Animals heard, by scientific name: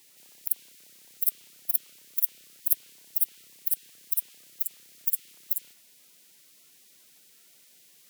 Thyreonotus corsicus